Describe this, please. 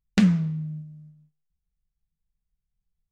hiccup tom 1
hiccup toms are my basic DW tom series, with a +6 semitone range of smooth pitch WaveLab bending only at mid-attack. If you want to read details of the original DW recording, visit my DW tom description of the original samples uploaded on this site.
drum, hi, kit, tom